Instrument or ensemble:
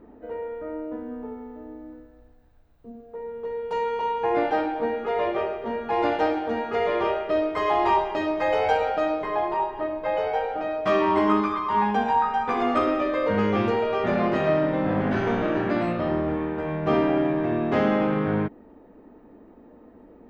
solo piano